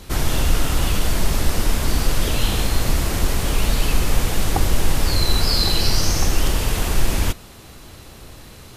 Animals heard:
Black-throated Blue Warbler, Eastern Wood pewee